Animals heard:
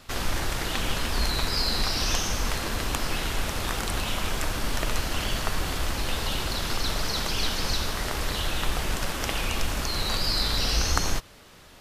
Black-throated Blue Warbler, Ovenbird, Red-eyed Vireo